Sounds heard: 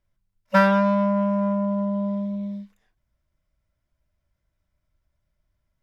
wind instrument and woodwind instrument, musical instrument, music